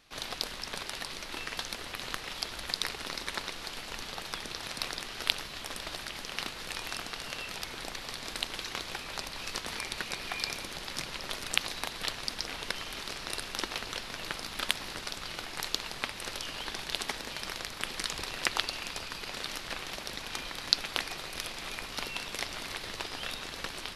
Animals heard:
Apapane, Iiwi